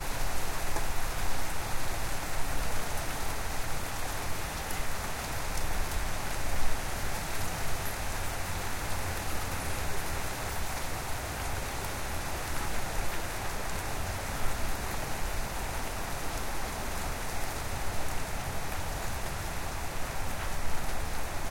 spring-squall
Recorded this brief squall (wind, rain and hail) on my back porch in Salem, Oregon. Recorded with Edirol R-09 HR using it's built-in stereo mic.